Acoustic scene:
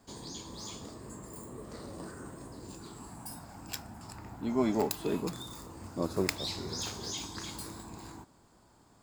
park